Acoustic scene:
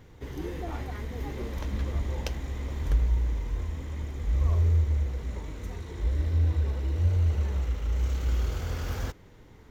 residential area